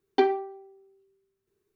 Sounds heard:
bowed string instrument, musical instrument, music